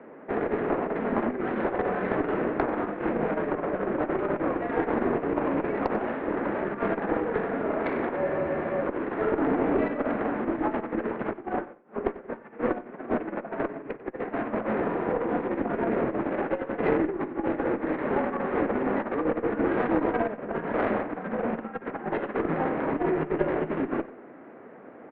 minsk unterfhrung
Standing in a pedestrian underpass. people rushing by.
russia, city, reverb, people, daily-life, field-recording